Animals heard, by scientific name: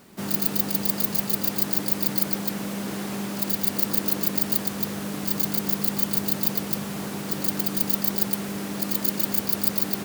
Vichetia oblongicollis